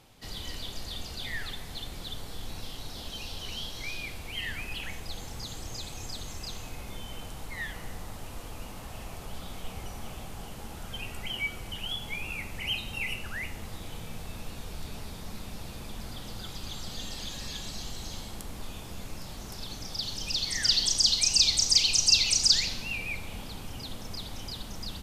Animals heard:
American Robin, Black-and-white Warbler, Blue Jay, Ovenbird, Rose-breasted Grosbeak, Scarlet Tanager, Veery, Wood Thrush